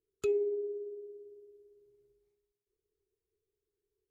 Kalimba (note G# + harmonics)
A cheap kalimba recorded through a condenser mic and a tube pre-amp (lo-cut ~80Hz).
Tuning is way far from perfect.
thumb, kalimba, ethnic, african, instrument, piano, thumb-piano